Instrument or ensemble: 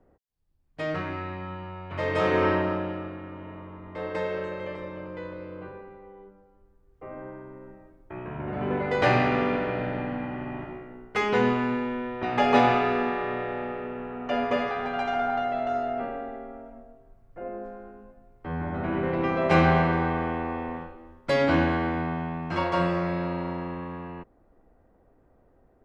solo piano